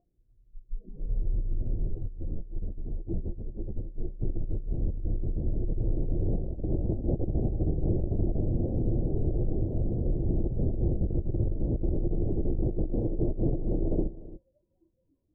Custom ambiance sound. Made in Audacity
cloudy, whispy, blow, space, eerie, aftermath, suspence, rainy, ghost, somber, town, ambiance, shuttle, wind